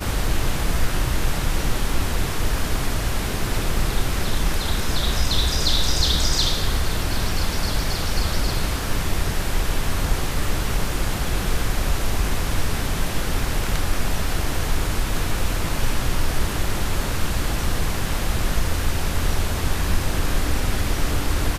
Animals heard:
Ovenbird